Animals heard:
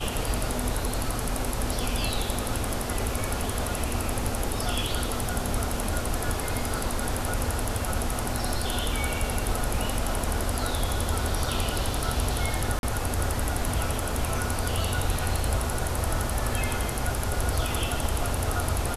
Canada Goose, Red-eyed Vireo, Wood Thrush